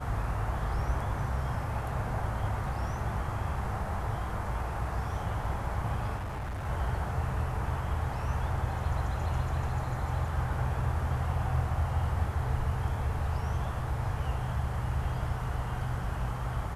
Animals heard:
American Goldfinch